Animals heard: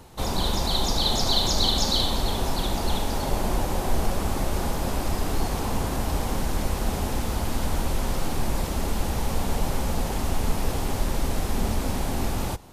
Black-throated Green Warbler, Ovenbird